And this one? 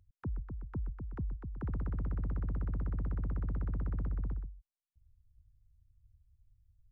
Bassy JINGLE 2 mark
A very sub-bassy clip - suitable as an "audio-Mark", part of jingle, electro drum-fill, etc.